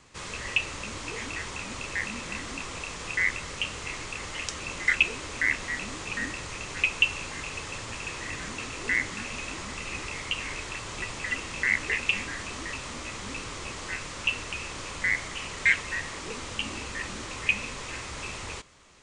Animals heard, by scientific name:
Boana bischoffi, Leptodactylus latrans, Sphaenorhynchus surdus